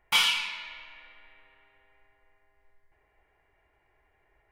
12 inch china cymbal struck with wooden drumstick.